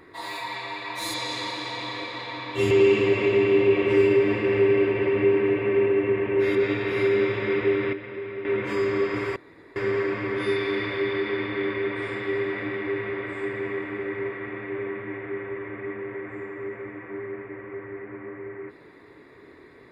06 Ambience High Timbre
Made with Ableton Live and Max For Live.
This sample is part of the "New Spirit" sample pack. Slowly evolving spacey
high, ambience, dramatic, thrill, drama, soundtrack, tone, background-sound, terrifying, Sound-Effect, Tension, Ableton, atmosphere, dark, Delay, spooky, terror, Movie, film, ambient, creepy